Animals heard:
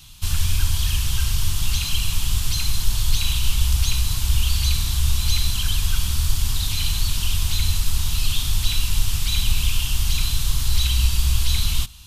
American Robin, Eastern Wood pewee, Red-eyed Vireo